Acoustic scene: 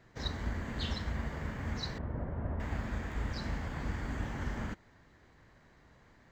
residential area